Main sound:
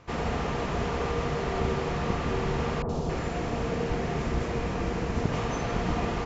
fan